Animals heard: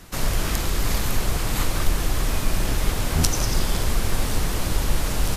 Black-capped Chickadee